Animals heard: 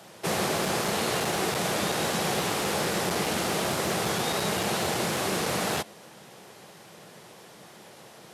Eastern Wood-Pewee